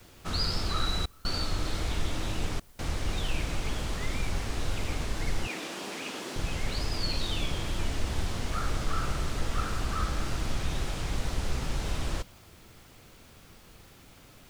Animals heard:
American Crow, Eastern Wood pewee, Veery